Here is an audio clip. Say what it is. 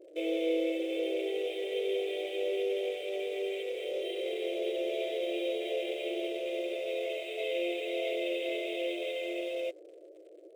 made with vst instruments
ambience, ambient, atmosphere, background, background-sound, cinematic, dark, deep, drama, dramatic, drone, film, hollywood, horror, mood, movie, music, pad, scary, sci-fi, soundscape, space, spooky, suspense, thiller, thrill, trailer